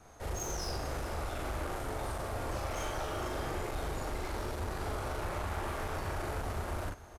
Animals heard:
Red-winged Blackbird, Song Sparrow